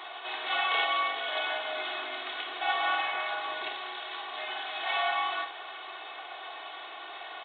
rain and bells4
rain and bells
bells, rain